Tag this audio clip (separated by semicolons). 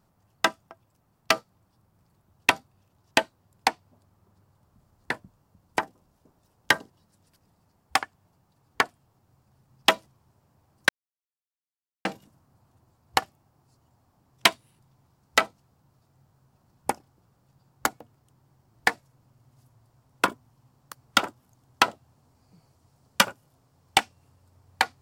hits; impact; stick; thud; wood